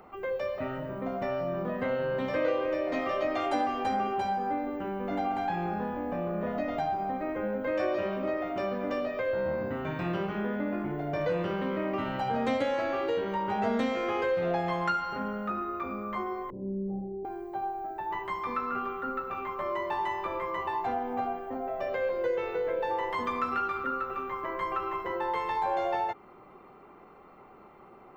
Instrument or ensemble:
solo piano